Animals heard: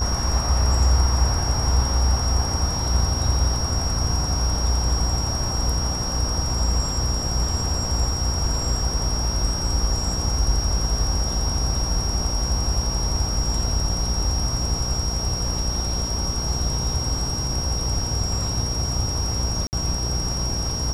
Cedar Waxwing